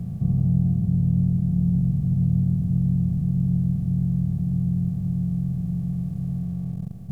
BS Wobble 7
metallic effects using a bench vise fixed sawblade and some tools to hit, bend, manipulate.